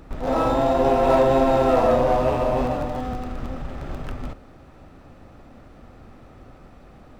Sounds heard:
singing, human voice